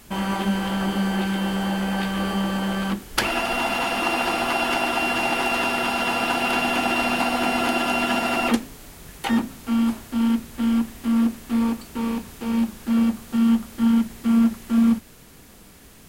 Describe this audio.
PRINTER (SCAN)
Sound of a printer when it scans. Sound recorded with a ZOOM H4N Pro.
Son d’une imprimante lors d’un scan. Son enregistré avec un ZOOM H4N Pro.
HP, printer, office, print, scan, fax